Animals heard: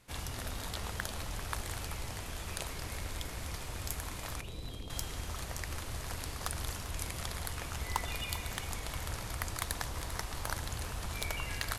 Wood Thrush